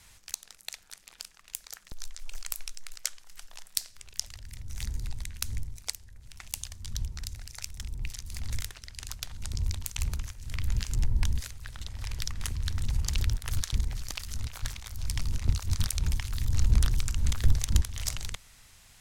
This is a combination of plastic crackling, paper ripping and crumbling, sticks cracking and twisting, matches lighting, and a gas stove. All of which are moderately EQed and mixed in ProTools, but nothing is heavily processed. What is left is the illusion of a building fire.